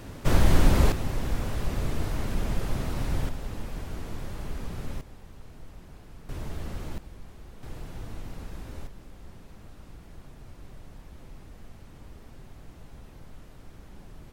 Waterfall 300 Sec, Half Size
Waterfall (designed / synthesized).